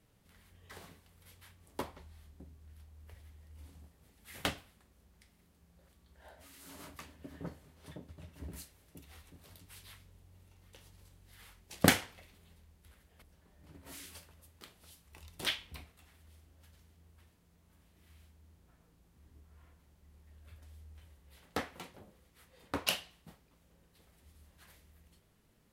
Hits on stuffed animals, recorded with a Zoom H2N